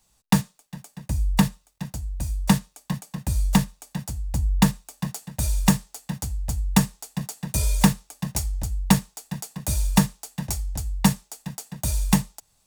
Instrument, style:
drum kit, funk